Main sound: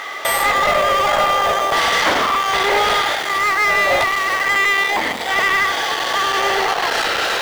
mosquito